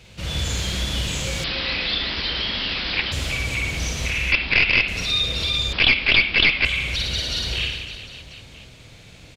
Jamalowa działka birds01
Field recording R09 and UZI microphones, just some morning ambience at my friends country side garden near little lake.